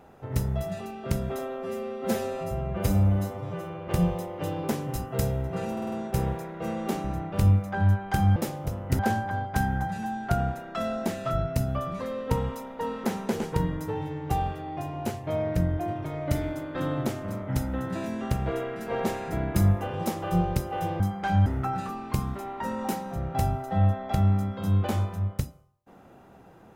Kitchen Boogie loop 1
Improvised on 3 chords in c major, real garage boogie. tested two different piano sounds. Piano 1.